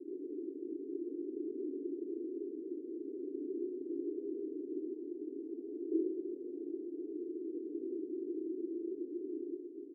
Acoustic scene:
subway